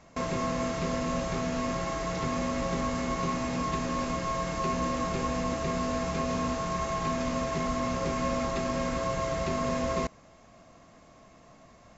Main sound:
slide rail